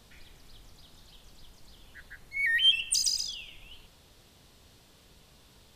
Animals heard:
Ovenbird, Red-eyed Vireo, Scarlet Tanager, Veery, Wood Thrush